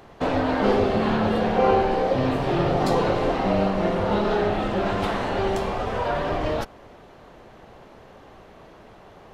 walking on the piano floor at mall.